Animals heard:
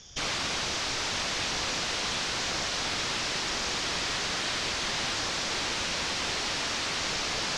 Buff-breasted Wren, Hauxwell's Thrush